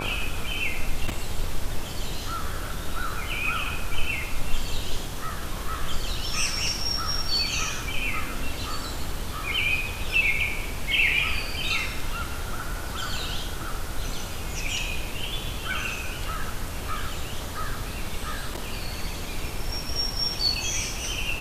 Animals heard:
American Crow, American Robin, Black-throated Green Warbler, Eastern Wood pewee